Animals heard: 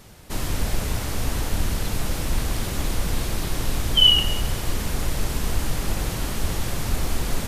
Hermit Thrush